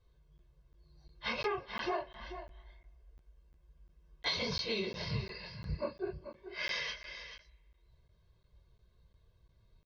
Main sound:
sneeze